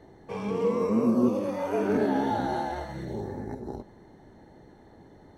Creature Moan
A nasty horror moan. Perfect for any manner of ghost, ghoul, monster, or demon.
evil, haunted, undead, phantom, ghost, spooky, devil, demon, creepy, ghostly, moan, horror, fear, scary, sinister